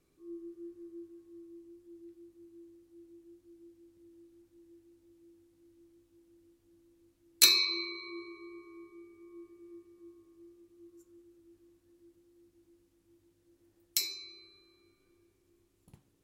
sounding of a metal gong, various approaches